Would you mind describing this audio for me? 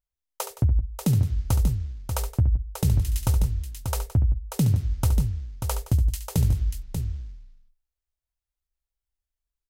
SlowZouk1 68 BPM
Slow zouk drum beat loop
beat, drum, slow